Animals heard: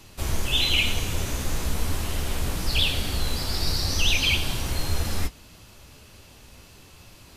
Black-throated Blue Warbler, Red-eyed Vireo